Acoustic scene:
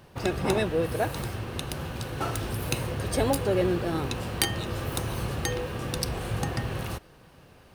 restaurant